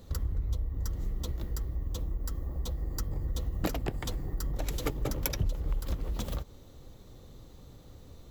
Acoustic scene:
car